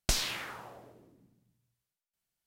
EH CRASH DRUM6
electro harmonix crash drum
crash, drum, harmonix, electro